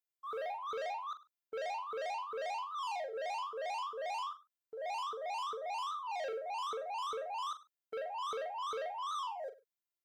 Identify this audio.
I worked on the basis of a whistle by integrating an acceleration of the tempo that I duplicated periodically (every two times ) to give rhythm to the sound. Then I added a silence, then I reversed some of its body to give a real melody.